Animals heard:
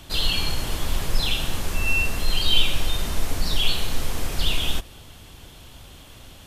Eastern Wood pewee, Hermit Thrush, Red-eyed Vireo